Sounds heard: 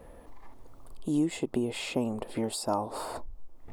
human voice